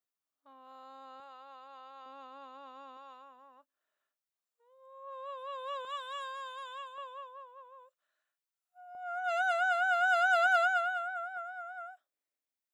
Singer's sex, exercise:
female, long tones